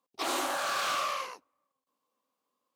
Short processed samples of screams